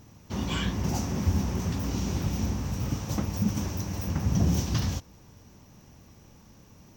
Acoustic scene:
bus